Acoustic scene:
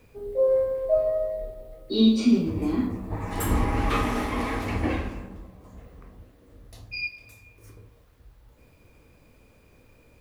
elevator